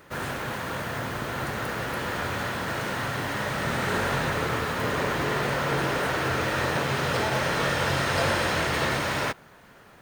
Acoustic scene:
residential area